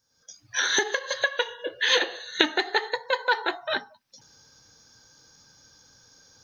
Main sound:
laughter